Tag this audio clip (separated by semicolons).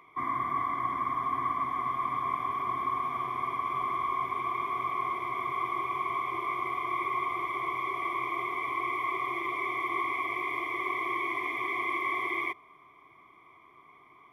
aliens; drone; extraterrestrial; falling; freeze; metro; outer-space; sci-fi; space; ufo